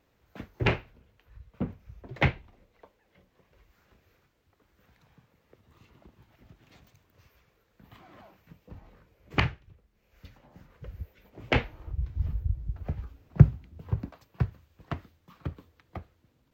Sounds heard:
footsteps, wardrobe drawer open close